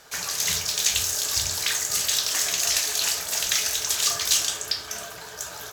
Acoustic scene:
restroom